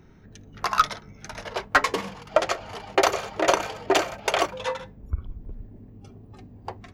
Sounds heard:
coin (dropping), domestic sounds and home sounds